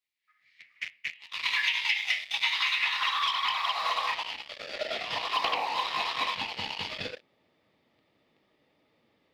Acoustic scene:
restroom